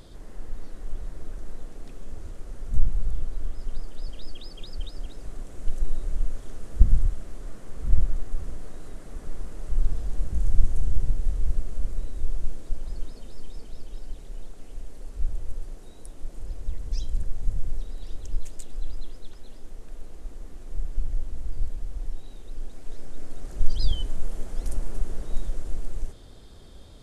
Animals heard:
Eurasian Skylark, Hawaii Amakihi, Warbling White-eye